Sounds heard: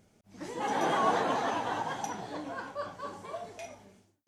crowd, laughter, human group actions, human voice